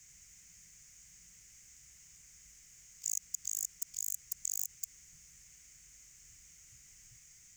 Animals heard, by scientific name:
Barbitistes ocskayi